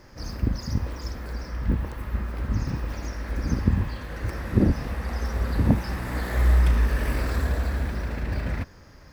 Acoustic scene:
residential area